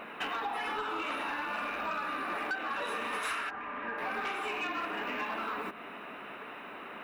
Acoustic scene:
cafe